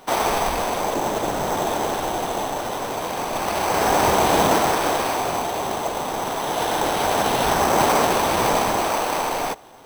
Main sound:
bird chirp